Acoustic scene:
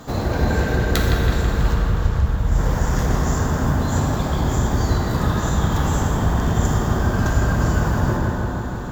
park